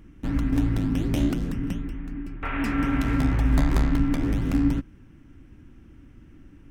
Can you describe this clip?
a dark sound with a quote of a new beginning